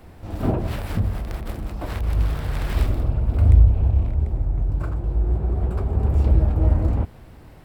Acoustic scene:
bus